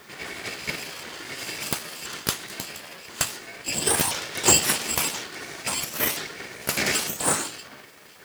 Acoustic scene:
elevator